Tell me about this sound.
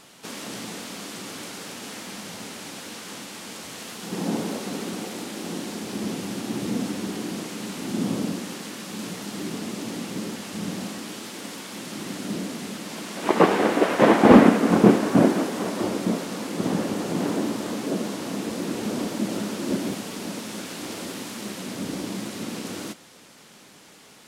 Recording of a thunderstorm moving through a Chicago neighborhood. Long sample with two progressively louder sequences of thunder. Trees swaying in wind, rain splashing. Recorded with a mini-DV camcorder with an external Sennheiser MKE 300 directional electret condenser mic. Minimal processing.